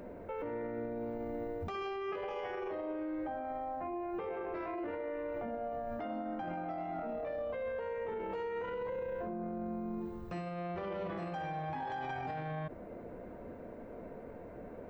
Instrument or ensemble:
solo piano